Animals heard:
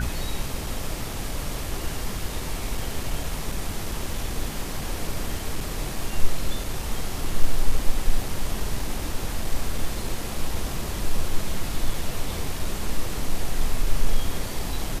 Hermit Thrush